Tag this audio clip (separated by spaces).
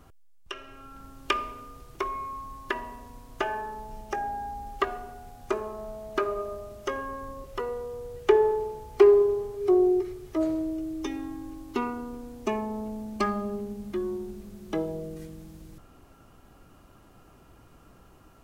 ancient Iron